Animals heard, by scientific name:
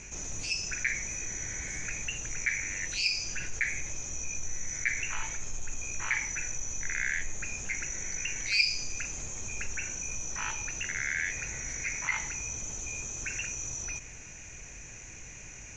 Dendropsophus minutus, Leptodactylus podicipinus, Pithecopus azureus, Scinax fuscovarius